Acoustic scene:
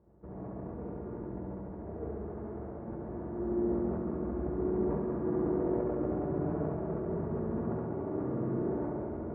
street